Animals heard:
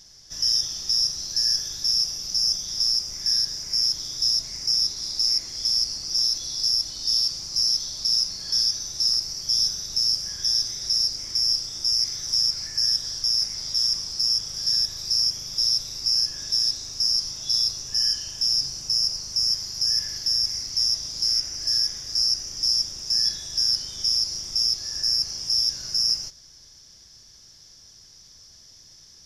Black-faced Antthrush, Dusky-throated Antshrike, Gray Antbird